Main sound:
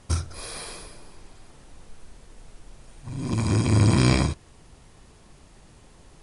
snoring